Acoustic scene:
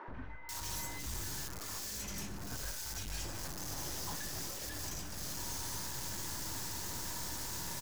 kitchen